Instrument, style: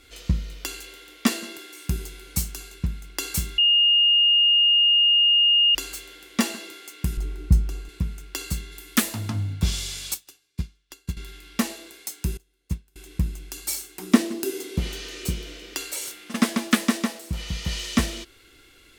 drum kit, rock